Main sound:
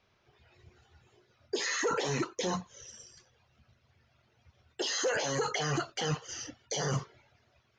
cough